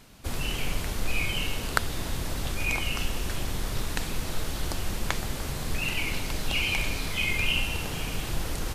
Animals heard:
American Robin, Ovenbird, Red-eyed Vireo